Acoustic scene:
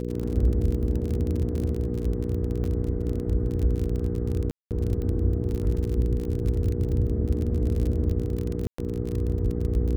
car